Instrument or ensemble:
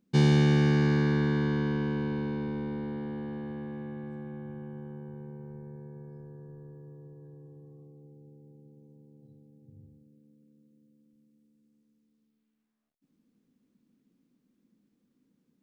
harpsichord